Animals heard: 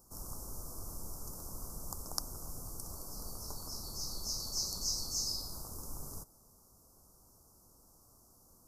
Ovenbird